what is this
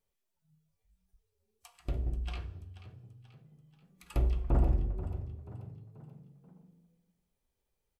Air and a Door
Door making sound by wind
air, ambient, noise, wind